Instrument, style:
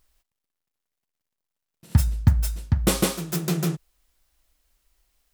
drum kit, funk